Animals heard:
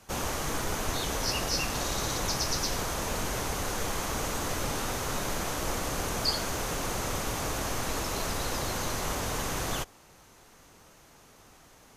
Dusky Flycatcher, Fox Sparrow, Western Tanager, Yellow-rumped Warbler